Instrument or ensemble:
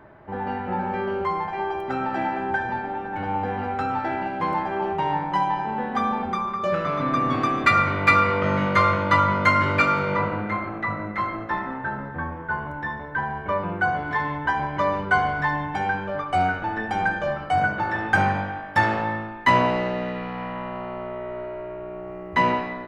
solo piano